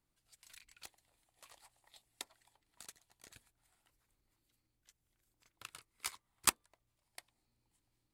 CassettePlayer-RWD-FWD-STOP
This is a whole string of sounds involving a handheld cassette player, including removing the cassette from the case, rewinding, fast-forwarding, stopping, and playing. This is meant to be a wide range of sounds that you can edit and pull out just what you need.